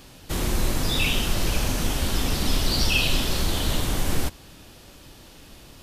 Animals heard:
Eastern Wood pewee, Ovenbird, Red-eyed Vireo